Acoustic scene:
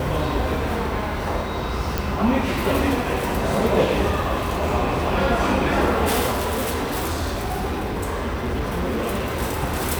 subway station